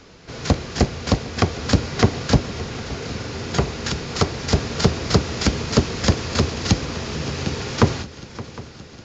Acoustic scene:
kitchen